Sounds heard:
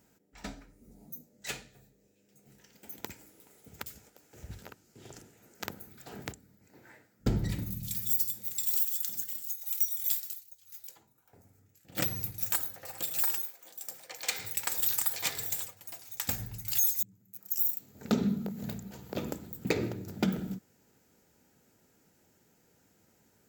door open close, footsteps, keychain